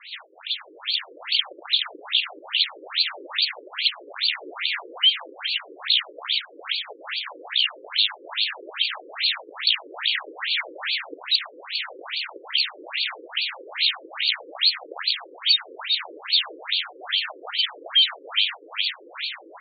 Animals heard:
Erckel's Francolin, Eurasian Skylark